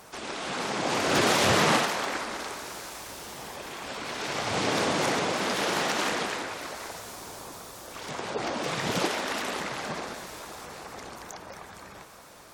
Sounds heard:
waves and surf, ocean, water